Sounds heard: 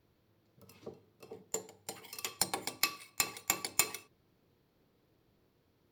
cutlery dishes